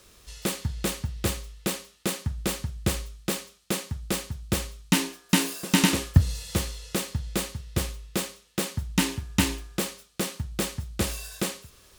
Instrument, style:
drum kit, soul